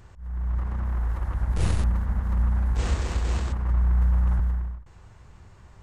earth combined
This is a harshly manipulated file of rumbling that has been tweaked to the max by plug-ins and various noise making enhancers meant to simulate the sound of impacting. This, combined with the gentle rumble to accentuate
synthetic, stomp